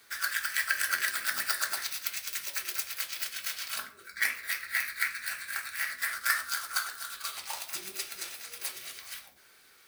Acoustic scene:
restroom